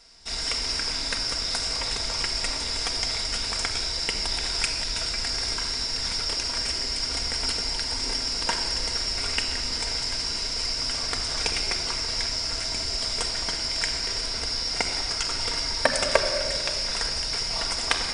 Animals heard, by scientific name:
Boana lundii, Dendropsophus cruzi